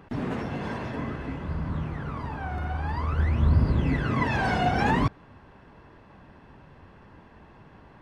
sound-design created from processing a field recording of a train
passing by on an overhead track; recorded in Montreal; processed with
Adobe Audition
processed, sound-design, passing, field-recording, train